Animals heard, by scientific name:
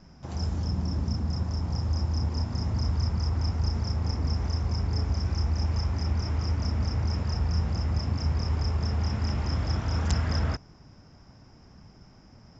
Gryllodes sigillatus